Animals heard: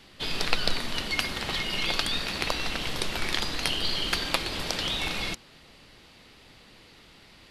Apapane, Iiwi